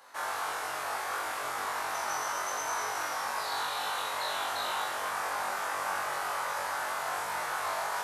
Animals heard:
Downy Woodpecker, Red-winged Blackbird